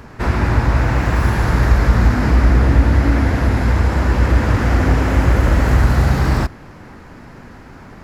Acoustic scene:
street